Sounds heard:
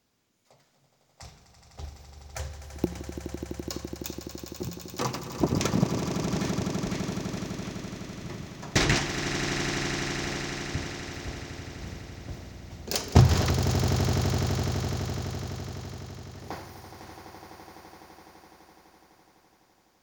door open close, footsteps, light switch